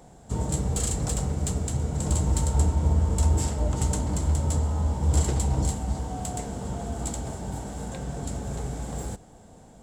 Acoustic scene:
subway